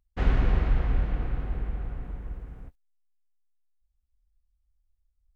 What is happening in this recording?
bassy hit(anvil)
A reverberated bass drum hit